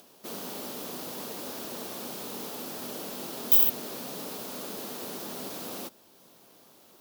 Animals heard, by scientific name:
Isophya modestior